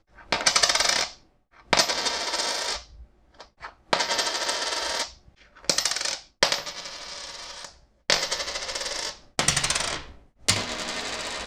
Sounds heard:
coin (dropping), domestic sounds and home sounds